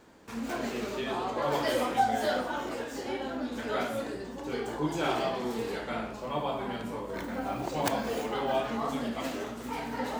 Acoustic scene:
cafe